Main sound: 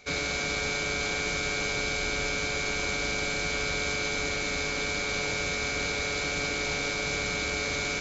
pump